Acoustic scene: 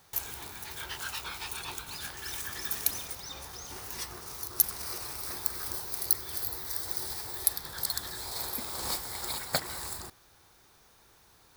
park